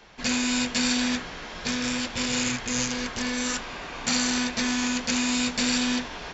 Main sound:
slide rail